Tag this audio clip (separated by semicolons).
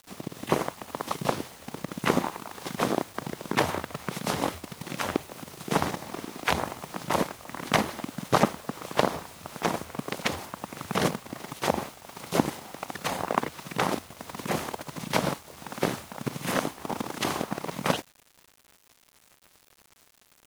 footsteps; snow; walking